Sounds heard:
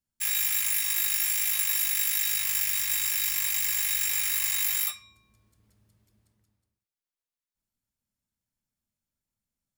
alarm